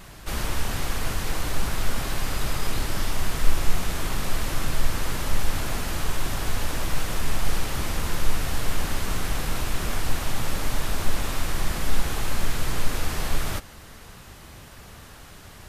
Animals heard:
Black-throated Green Warbler